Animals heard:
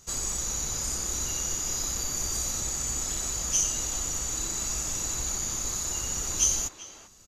unidentified bird